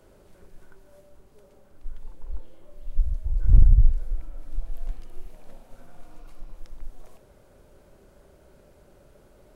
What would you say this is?
Lisbon's street 1
was walking down the Lisbon's street with recorded Zoom.
ambient, city, street